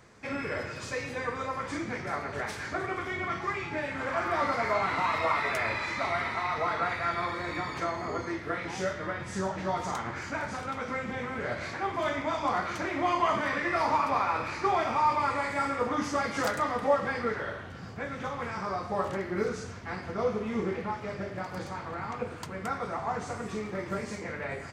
VA State Fair # 8 (Pig Races!)
The auctioneer-like announcer at the pig races.
fair, pig-race, state